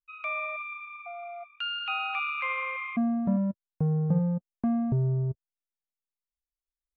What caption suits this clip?
Mgreel piano, synths and trains
I put together a few synth lines, piano, melodies, a bass-line, one rhythmic train field recording and a 20 second field recording of a train passing by. See it as separated tracks from a song.
The synths lines were created in Ableton Live at 110 BPM..
This is my first mgreel with a bit of musicality. All suggestions are welcomed.